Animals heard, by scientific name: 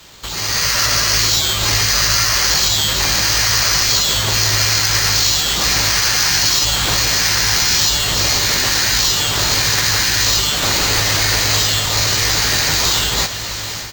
Neotibicen pruinosus